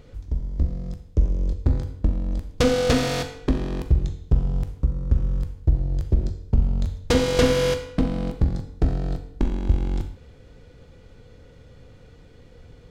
microphone beat
Vocoder processing through a microphone. This loop was made by using the mic as a drumstick.
beat, buzz, loop, microphone, vocoder